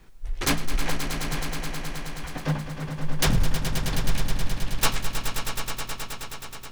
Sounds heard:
slam, door, domestic sounds and home sounds